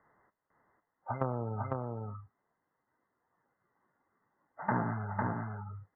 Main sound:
sigh